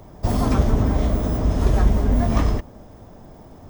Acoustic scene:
bus